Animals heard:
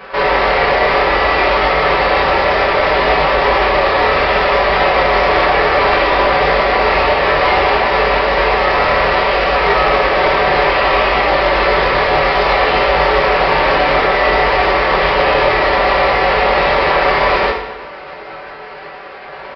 Black-and-white Warbler, Ovenbird, Red-eyed Vireo